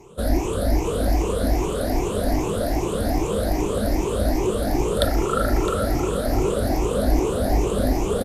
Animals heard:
Downy Woodpecker